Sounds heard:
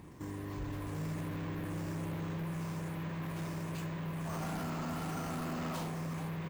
coffee machine, microwave